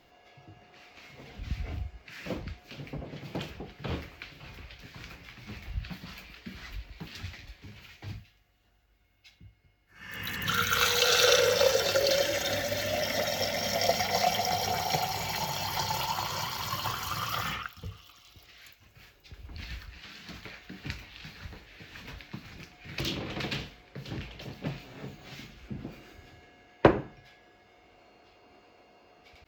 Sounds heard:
footsteps, running water